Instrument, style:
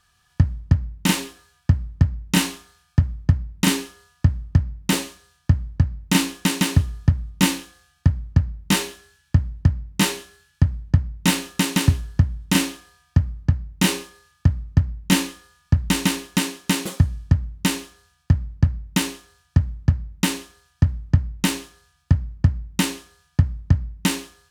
drum kit, rock